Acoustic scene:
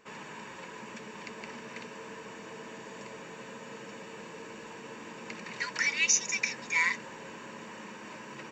car